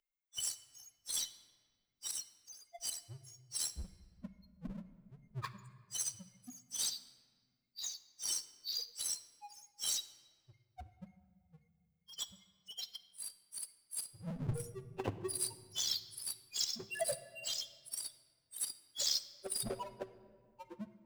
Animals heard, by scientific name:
Chorthippus brunneus